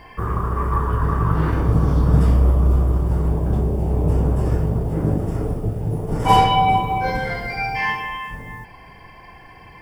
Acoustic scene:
elevator